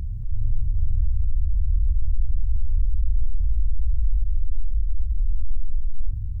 Low bassy rumble
A low bass rumble I made in Audacity